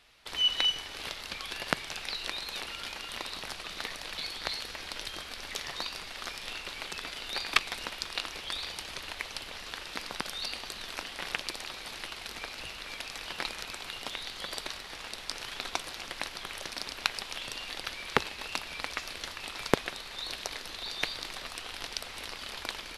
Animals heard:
Iiwi, Red-billed Leiothrix